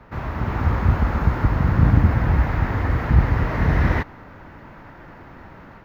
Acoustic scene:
street